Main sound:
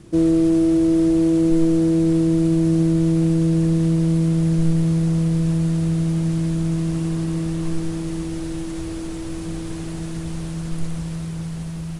piano